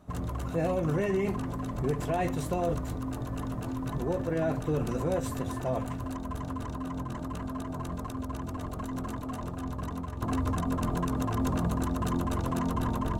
Warp speed cannot deliver enough energi.Capten Kirk is upset, but he relies on the skil that has prina nacine engineer Scott. The Warp genedator also charges one of the photon guns.Infact I bought a full set of blueprintss for the space Craft . Bought 20 A2 drawings for a lot of Money.
Star, Trek, SPACE, Enterprise